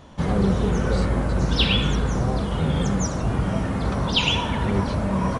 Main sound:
speech